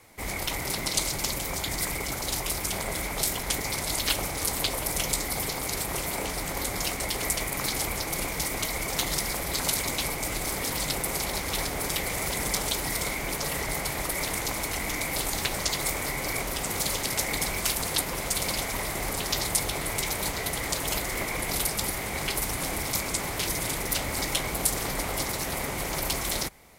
rainfrog loop 1
Frogs sing in the pond as spring rain falls. This is the loopable version (the others will not loop well due to changes in wind volume). I didn't do anything special to loop this track but it seems to loop well on gapless repeat. Recorded with stereo omnidirectional mics placed on the windowsill.
nature, frogs, loop, rain, spring, field-recording, night